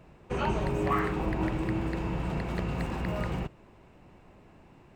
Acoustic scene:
subway